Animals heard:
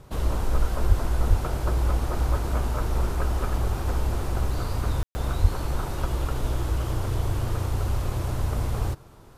Eastern Wood pewee